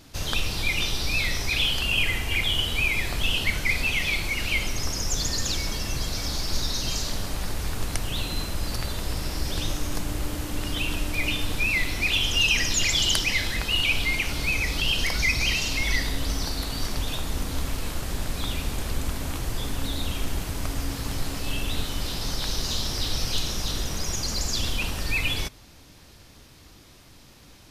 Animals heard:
Black-throated Blue Warbler, Chestnut-sided Warbler, Common Yellowthroat, Hermit Thrush, Ovenbird, Red-eyed Vireo, Rose-breasted Grosbeak